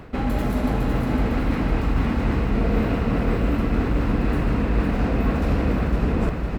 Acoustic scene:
subway station